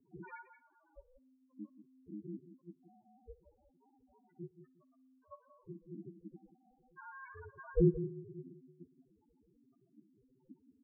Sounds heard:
door open close, footsteps